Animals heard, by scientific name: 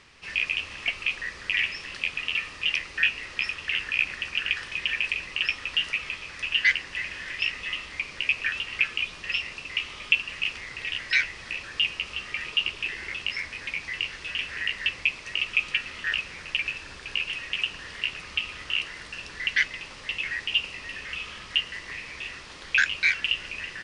Boana bischoffi, Sphaenorhynchus surdus